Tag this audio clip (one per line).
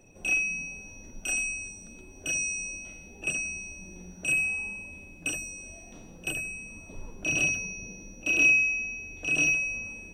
despertador
efectos
reloj
sonoros